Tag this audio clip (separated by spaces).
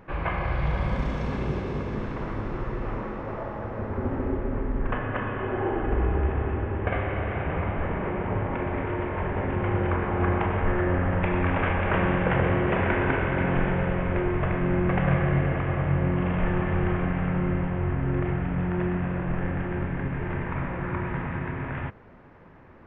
ambient artificial divine dreamy drone evolving experimental horror multisample organ pad scary smooth soundscape space